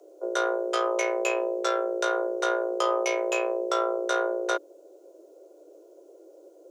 Some recordings using my modular synth (with Mungo W0 in the core)
Analog, Synth